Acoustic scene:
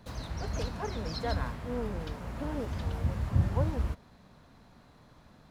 park